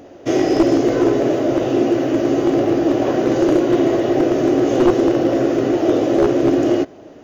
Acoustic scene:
subway station